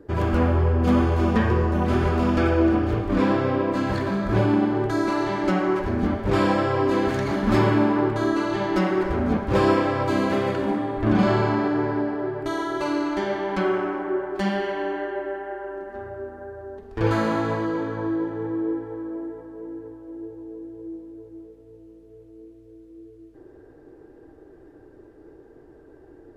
E Minor Unicorn
Acoustic guitar with chorus effect.
experimental, chorus, guitar, instrumental, acoustic, music